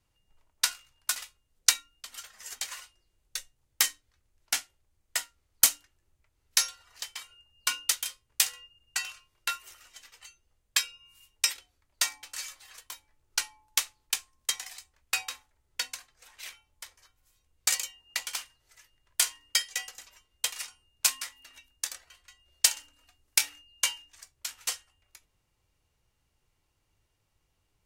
Kitana vs big crobar
Me clashing a Kitana sword on a really big crowbar.
Might sound a bit like some kind of fight.
clash, crobar, fight, Kitana, sword